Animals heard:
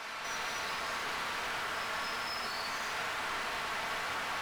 Black-throated Green Warbler, Ovenbird